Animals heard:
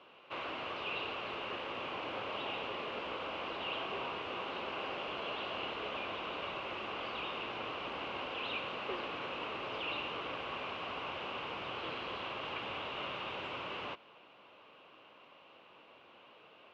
Red-eyed Vireo